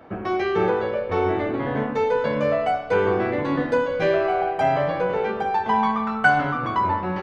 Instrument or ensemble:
solo piano